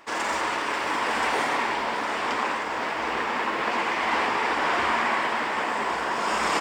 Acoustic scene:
street